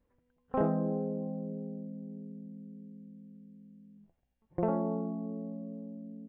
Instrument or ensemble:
electric guitar